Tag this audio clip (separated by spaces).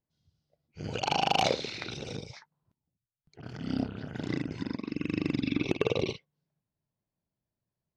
monster beast growl hound animal snarl